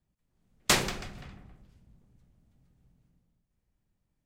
Metal Impact 1
The sound of kicking the wall inside a small metal shed.
Recorded using the Zoom H6 XY module.